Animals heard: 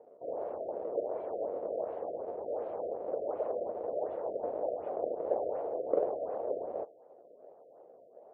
Brown Creeper, Hermit Thrush, Red-eyed Vireo